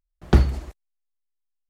Hahn Kick
One sound taken from the 'Microblocks, vol.1' percussive found sound sample-pack. The sample-pack features 135 unique field recordings culled from the ordinary soundscapes of Santa Cruz, CA.
ambience, city, field-recording, kick-drum, noise, sample-pack